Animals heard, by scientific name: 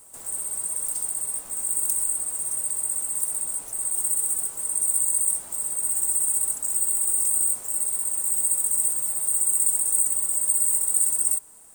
Tettigonia viridissima